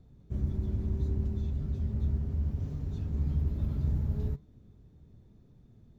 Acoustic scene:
bus